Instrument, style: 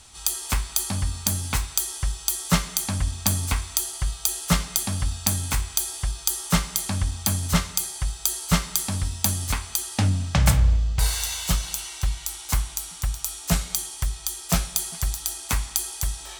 drum kit, dance